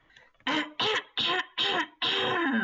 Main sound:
throat clearing